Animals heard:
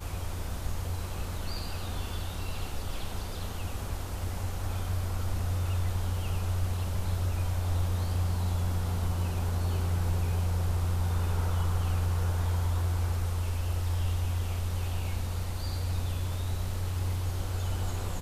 Black-and-white Warbler, Eastern Wood pewee, Ovenbird, Scarlet Tanager